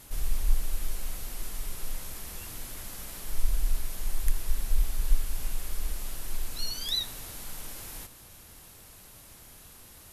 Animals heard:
Hawaii Amakihi